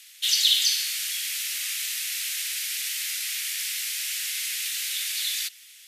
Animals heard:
Ovenbird